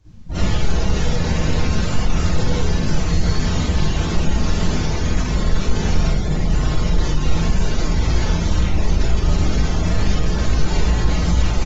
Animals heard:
Black-throated Green Warbler